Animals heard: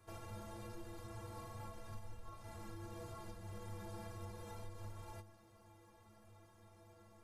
Canada Goose